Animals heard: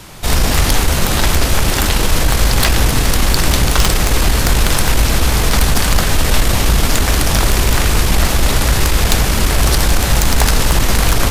Black-throated Green Warbler